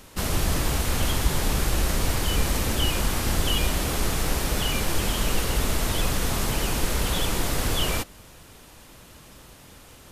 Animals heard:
American Robin